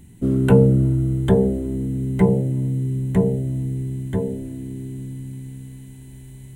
Cello Play C - 01
Recording of a Cello improvising with the note C
Acoustic, Cello, Instruments